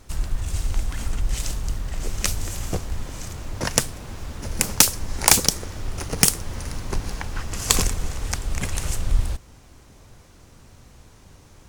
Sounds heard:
walk and footsteps